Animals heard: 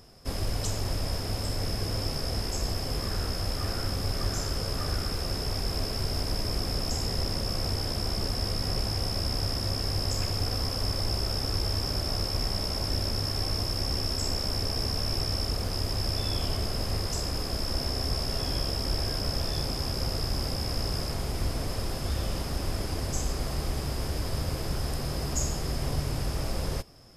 American Crow, Northern Cardinal